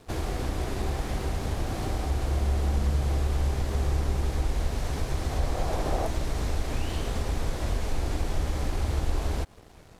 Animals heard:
Great Crested Flycatcher